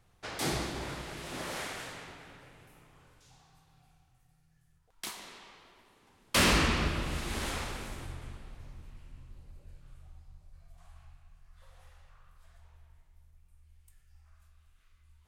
it is deep wet well recorded H4n zoom